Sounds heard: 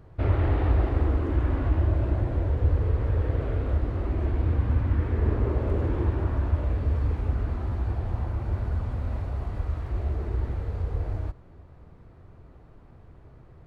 aircraft, vehicle